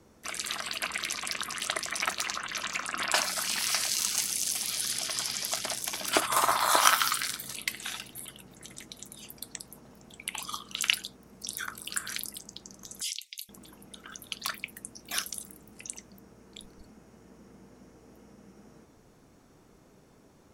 Stirring and simmering sauce on the stove. Tascam dr100 mkiii.
boiling, bubbling, cooking, hot, kitchen, sauce, simmering, stirring, stove, wet